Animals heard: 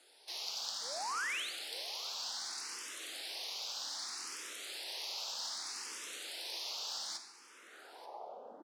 Canada Goose